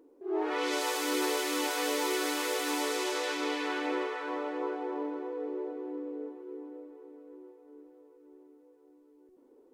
roland sweep
simple sweep created from old analogue synthesizer
sweep, pad